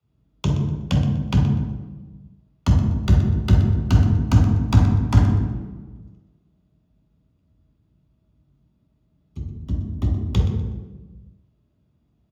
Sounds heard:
hammer, tools